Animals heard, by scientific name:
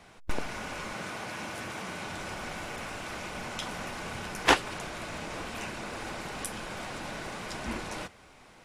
Gryllotalpa gryllotalpa